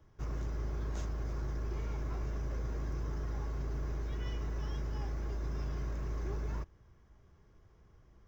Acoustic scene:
car